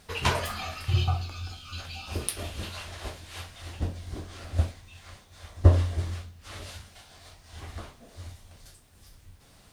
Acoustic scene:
restroom